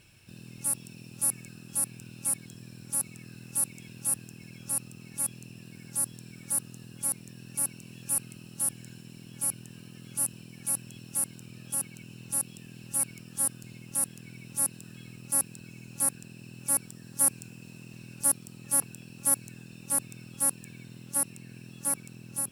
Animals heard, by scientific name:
Hexacentrus unicolor